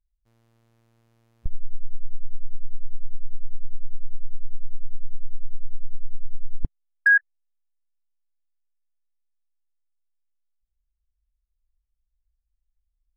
Simulated logitech h600 wireless headset pairing sequence. I got these at a best buy nearest me. It's a decent headset.
beep, bleep, buzz, click, computer, digital, electronic, headphones, headset, ping, wireless